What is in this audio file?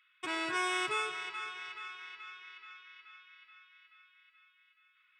DW 140 AM LIVE MEL LICK
DuB HiM Jungle onedrop rasta Rasta reggae Reggae roots Roots
HiM, rasta